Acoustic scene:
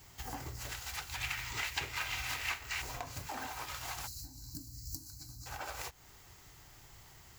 kitchen